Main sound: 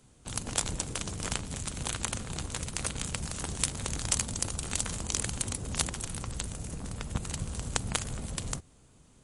fire